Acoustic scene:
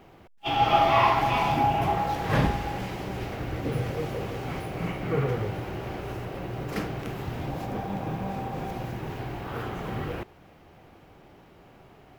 subway